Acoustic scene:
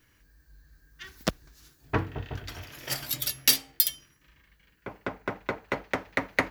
kitchen